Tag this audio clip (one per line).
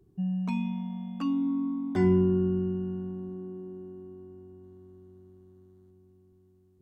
airport
announcement
automated
beginning
gong
intro
platform
railway
station
tannoy
train